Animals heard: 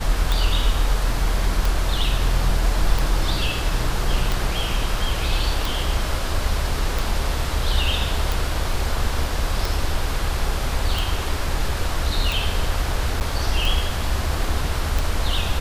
Red-eyed Vireo, Scarlet Tanager